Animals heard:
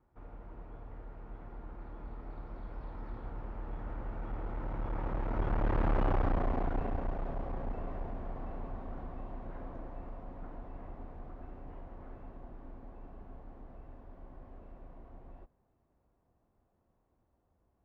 Ovenbird